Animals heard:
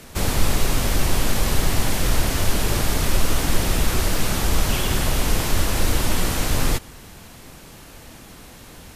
Red-eyed Vireo